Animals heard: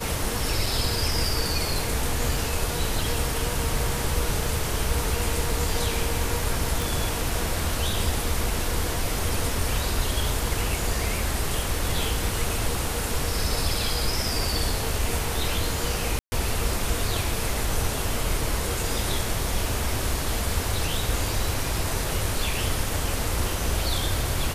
Cassin's Vireo, Orange-crowned Warbler